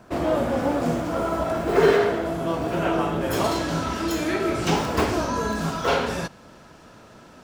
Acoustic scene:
cafe